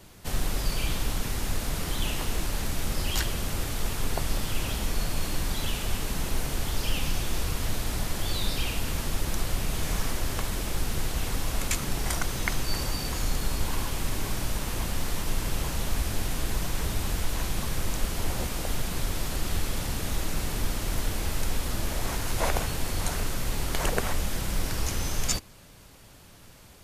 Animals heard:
Black-throated Green Warbler, Red-eyed Vireo